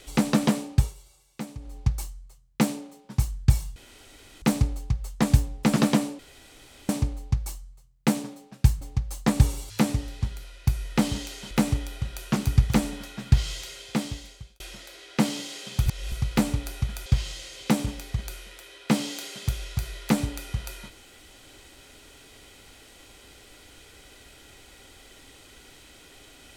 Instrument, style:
drum kit, funk